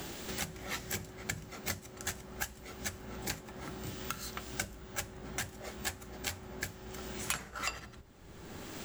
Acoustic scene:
kitchen